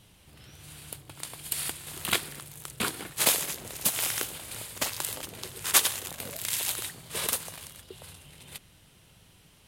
Sound taken during the international youth project "Let's go urban". All the sounds were recorded using a Zoom Q3 in the abandoned hangars U.S. base army in Hanh, Germany.
ambient, dark, deep, drone, effect, experimental, fx, germany, hangar, pad, recording, reverb, sampled, sound-design, soundscape, zoomq3